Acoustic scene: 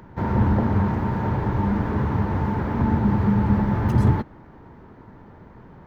car